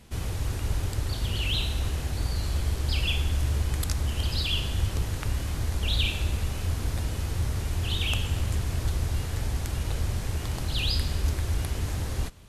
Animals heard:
Eastern Wood-Pewee, Red-eyed Vireo